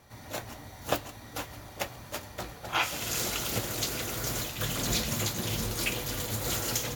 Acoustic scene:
kitchen